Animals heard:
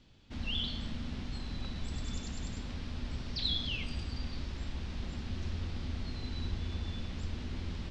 Black-capped Chickadee, Black-throated Green Warbler, Blue-headed Vireo